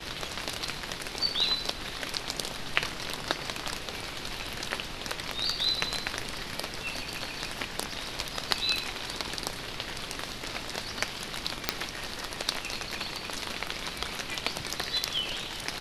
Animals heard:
Apapane